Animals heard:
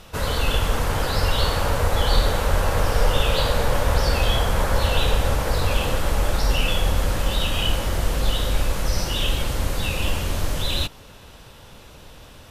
Red-eyed Vireo